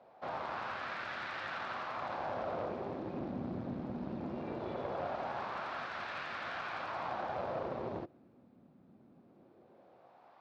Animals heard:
Wood Thrush